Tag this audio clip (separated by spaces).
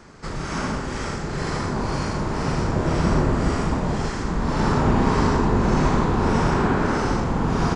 scrape bike rubber-scratch reaper processed-sound tire abelton s-layer spinning SD702